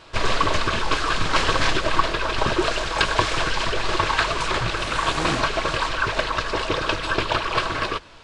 A brook in a forest in Stowe, Vermont, recorded in mid October with a Marantz PMD661 using an Audio-Technica BP4025 stereo microphone. My footsteps are audible towards the middle of the recording.